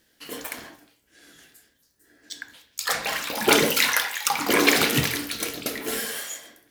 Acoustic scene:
restroom